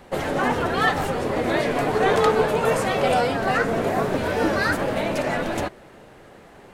Feria, multitud, ciudad
multitud, people, town, city, personas, street, feria, ciudad